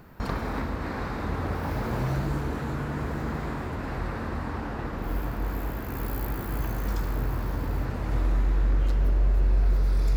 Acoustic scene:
street